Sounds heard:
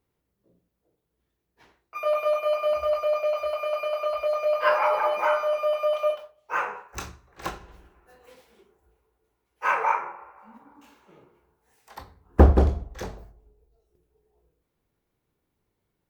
bell ringing, door open close